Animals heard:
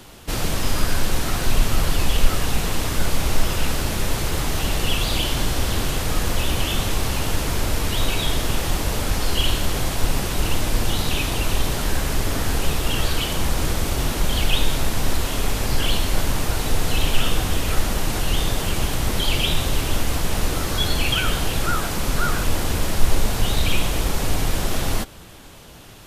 American Crow, Red-eyed Vireo